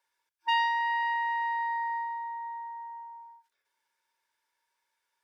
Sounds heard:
wind instrument and woodwind instrument, musical instrument, music